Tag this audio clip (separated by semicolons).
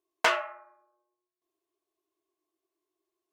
1-shot; tom; drum; velocity; multisample